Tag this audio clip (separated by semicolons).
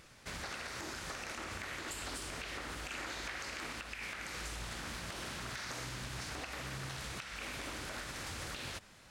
house; rain; thunder